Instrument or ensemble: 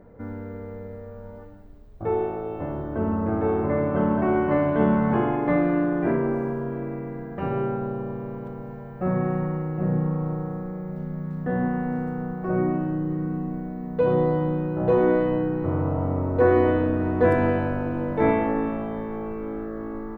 solo piano